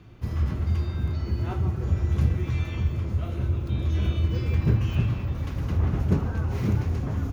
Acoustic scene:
bus